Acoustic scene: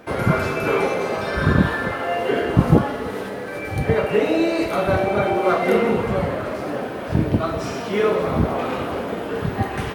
subway station